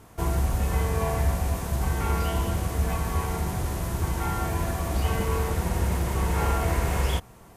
Venice-pigeons
Church bells and pigeons recorded in Venice Italy
field-recording, italy, animal, bird, space, street